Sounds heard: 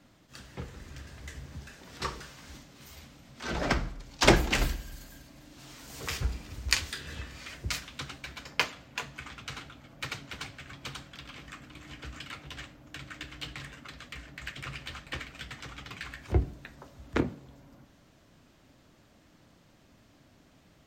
keyboard typing, window open close